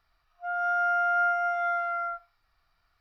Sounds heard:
wind instrument and woodwind instrument, musical instrument, music